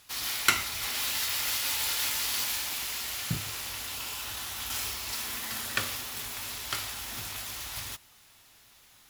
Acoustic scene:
kitchen